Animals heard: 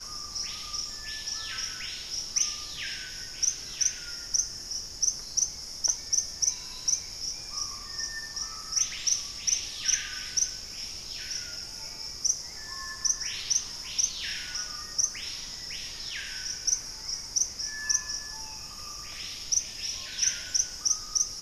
Black-capped Becard, Black-faced Antthrush, Bright-rumped Attila, Hauxwell's Thrush, Screaming Piha, Thrush-like Wren